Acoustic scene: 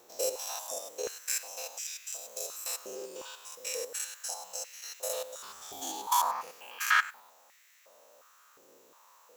restroom